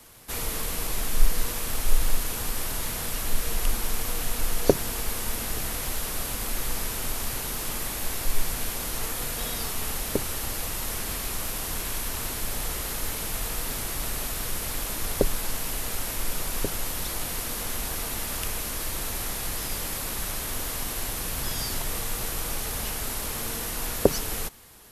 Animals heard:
Hawaii Amakihi, House Finch